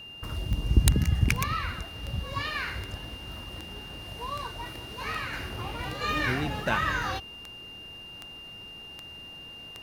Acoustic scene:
park